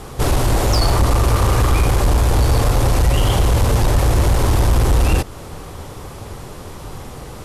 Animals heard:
Gray Catbird, Great Crested Flycatcher